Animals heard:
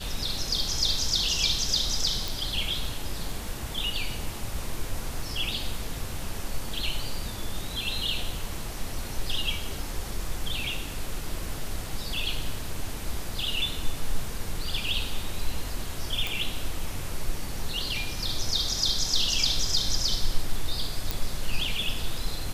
Eastern Wood pewee, Ovenbird, Red-eyed Vireo, Yellow-rumped Warbler